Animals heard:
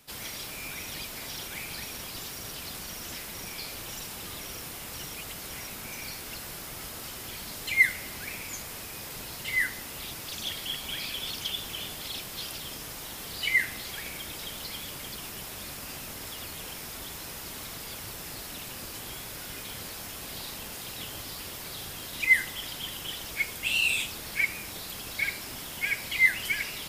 African Black-headed Oriole, White-bellied Go-away-bird